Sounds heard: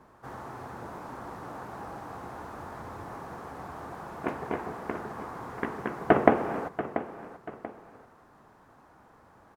fireworks, explosion